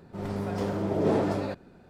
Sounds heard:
microwave oven, domestic sounds and home sounds